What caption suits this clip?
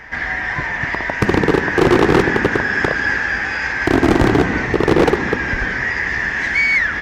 hits and whistling sequence
recording of a firework explosion with some distant crowd whistling
ambience, cheer, crowd, distant, ecstatic, explosion, fire, fireworks, hit, loud, outside, people, sequence, whistle